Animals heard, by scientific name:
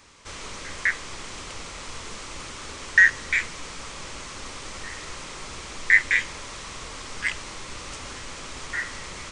Boana bischoffi